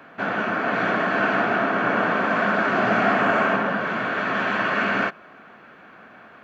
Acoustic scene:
street